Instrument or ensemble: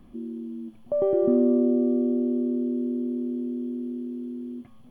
electric guitar